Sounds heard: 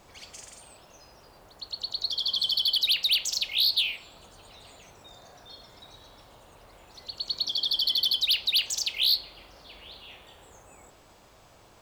bird, wild animals, animal